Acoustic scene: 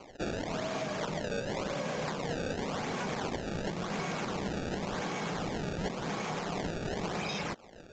subway